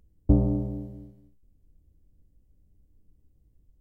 Nord Drum TOM 3
Nord Drum mono 16 bits TOM_3